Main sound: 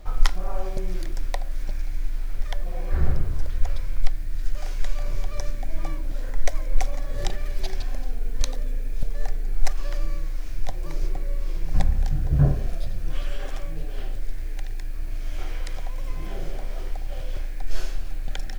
mosquito